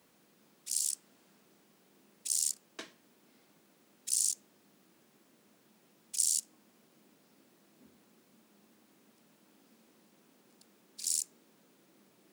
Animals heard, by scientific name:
Chorthippus brunneus